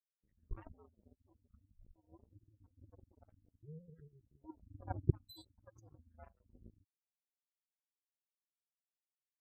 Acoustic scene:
bus